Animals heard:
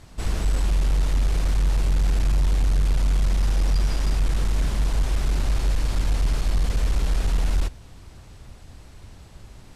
Dark-eyed Junco, Golden-crowned Kinglet, Yellow-rumped Warbler